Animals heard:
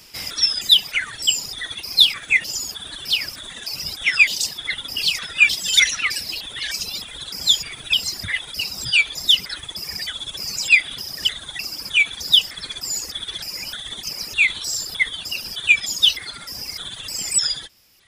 Black-backed Puffback, Scarlet-chested Sunbird